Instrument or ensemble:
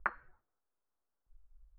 xylophone